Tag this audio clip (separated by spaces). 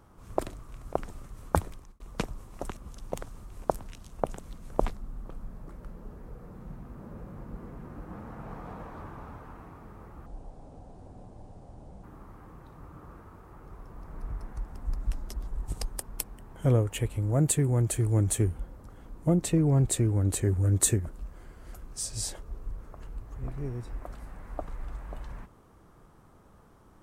night walking